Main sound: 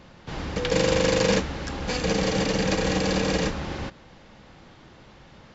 slide rail